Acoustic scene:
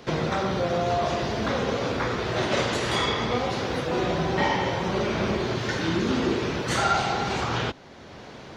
restaurant